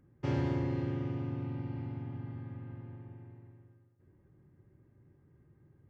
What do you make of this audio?
I made this because I am a huge fan of horror in general. It's free for everyone even if you are a billion dollar company. I only ask for some credit for my work but then again I can't stop you from not doing so :-)
Thank you and have fun!
Ambiance, Creepy, Halloween, Horror, Loop, Piano, Scary, Thriller